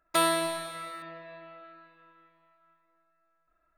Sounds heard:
keyboard (musical), musical instrument, music